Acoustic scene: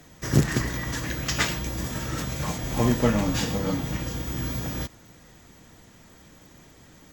restaurant